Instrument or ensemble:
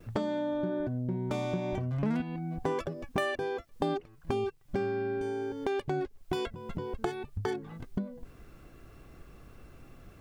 acoustic guitar